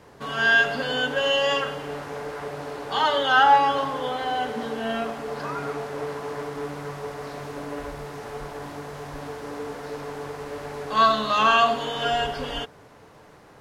Muslim pray in Chinese mosque in Xi'an
Muslim pray in the great mosque of Xi'an, in China (August 2018).
The mosque is used by the Hui people, the muslim Chinese community.
This is the field-recording of the pray from outside the praying hall. The pray was amplified by some speakers and the background drone sound was produced by an array of misting fans used to cool the ambient from the intense heat.
prayer, field-recording, pray, arabic, religion, muslim, xian, great